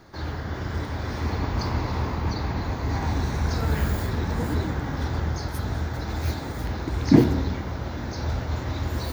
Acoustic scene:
residential area